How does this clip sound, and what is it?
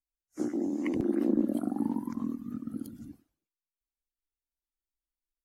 Stomach Rumble
accidentally recorded in the background when doing voiceover recording